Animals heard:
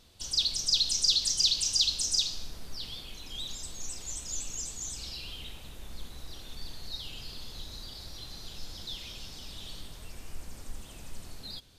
Black-and-white Warbler, Blue-headed Vireo, Ovenbird, Red-eyed Vireo, Tennessee Warbler, Winter Wren